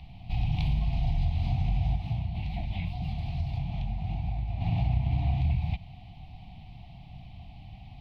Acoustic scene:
bus